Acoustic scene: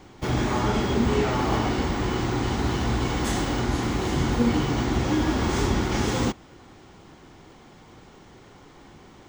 cafe